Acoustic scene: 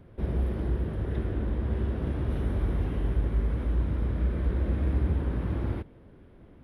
street